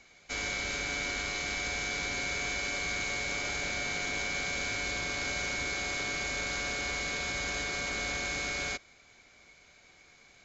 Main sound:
pump